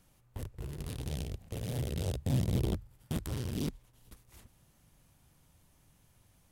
noise of the zipper
AudioTechnica AT3035, Zoom H4n
crackle, zipper, zipper-noise